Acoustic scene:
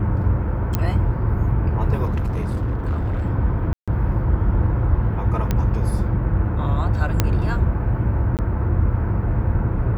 car